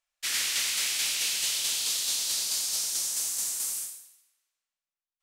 This is a loud noise riser I created using Harmor
noise, sweep, buildup, white, loud, uplifter, riser